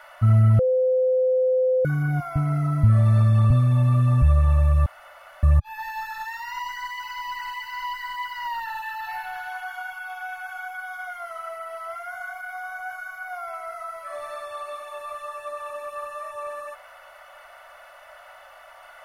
Spacey Lofi loop 86 BPM
86, ambient, beats, bpm, chill, lo-fi, lofi, loop, loops, melody, music, pack, sample, samples, spacey